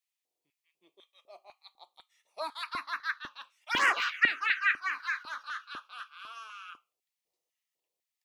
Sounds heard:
laughter, human voice